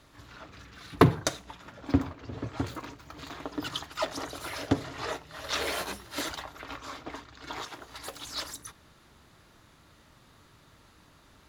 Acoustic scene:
kitchen